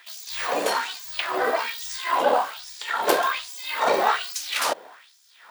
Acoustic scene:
crowded indoor